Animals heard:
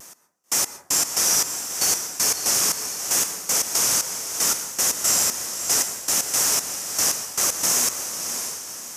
Black-throated Green Warbler, Brown Creeper